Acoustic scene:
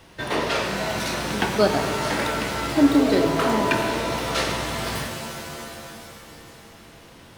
restaurant